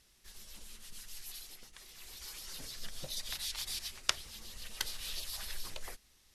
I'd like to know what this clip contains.
TCR Sonicsnaps HCFR Anouck,Naïg,Florine,Clara chalk
france, pac, sonicsnaps, TCR